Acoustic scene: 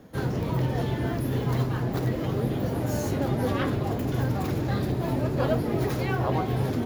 crowded indoor